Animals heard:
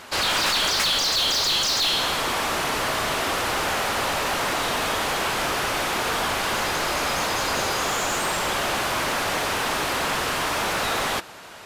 Black-capped Chickadee, Blackburnian Warbler, Ovenbird